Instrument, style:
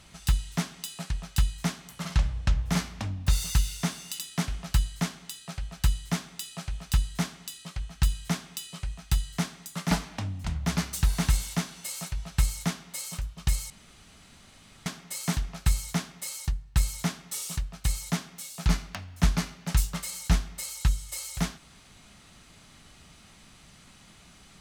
drum kit, jazz